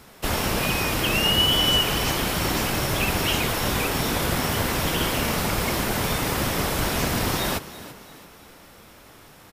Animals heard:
Blue-naped Mousebird